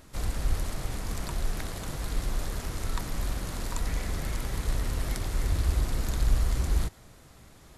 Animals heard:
Mallard